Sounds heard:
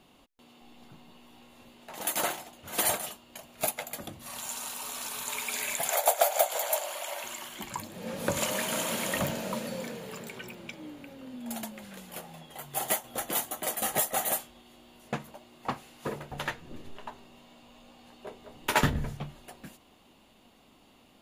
cutlery dishes, door open close, footsteps, running water, vacuum cleaner